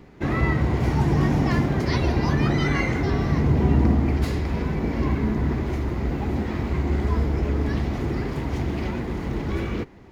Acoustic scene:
residential area